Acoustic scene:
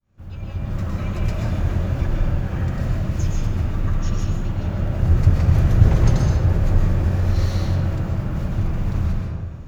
car